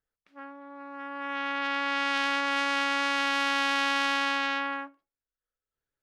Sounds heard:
trumpet, brass instrument, musical instrument, music